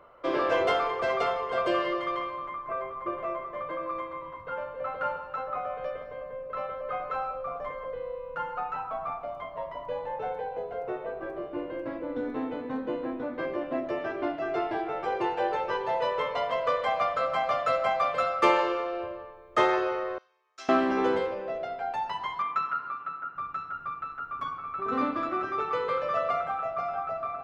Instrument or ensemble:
solo piano